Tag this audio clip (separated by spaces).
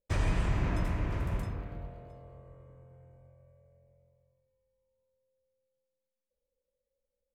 bass beat dance deep drum end-trailer epic-drum epic-sound horror kick loop movie-trailer mystic rhythm trailer trailer-end transition-beat tribal